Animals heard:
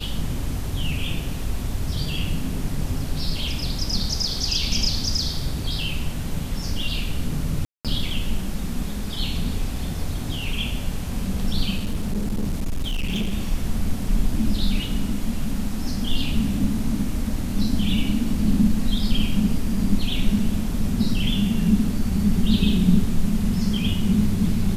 Ovenbird, Red-eyed Vireo